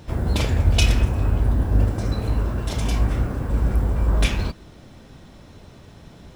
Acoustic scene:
residential area